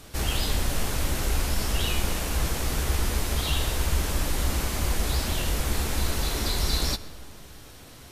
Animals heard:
Ovenbird, Red-eyed Vireo